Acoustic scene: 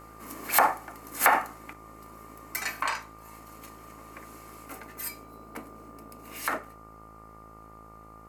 kitchen